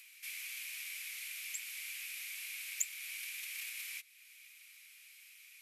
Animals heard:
Warbling White-eye